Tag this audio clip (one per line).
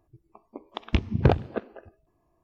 noise
microphone
rattle